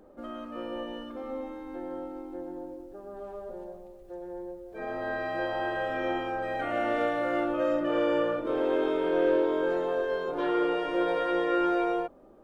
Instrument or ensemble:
wind octet